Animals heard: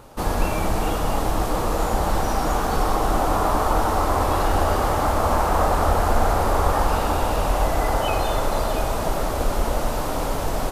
Brown Creeper, Hermit Thrush, Red-winged Blackbird